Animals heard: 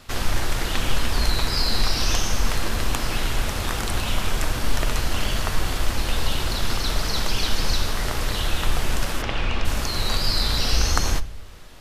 Black-throated Blue Warbler, Ovenbird, Red-eyed Vireo